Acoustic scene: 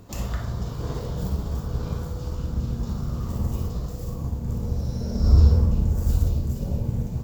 elevator